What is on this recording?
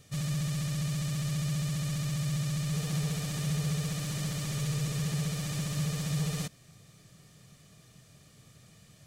double glitch violence
Sound that was produced by cartridge-tilted gameboy advance sp and distorted by looping glitch on cheap realtek soundcard. Additional delays in puredata.
The whole variety of different noises, but in general that sounds crispy. And disturbing.
audio-violence, cartridge-tilting, game-boy, glitch, noise, puredata, wierd